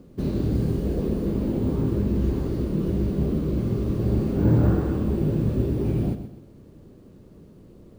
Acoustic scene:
elevator